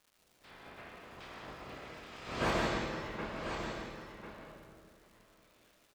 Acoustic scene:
elevator